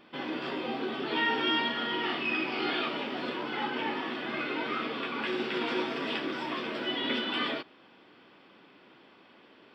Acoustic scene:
park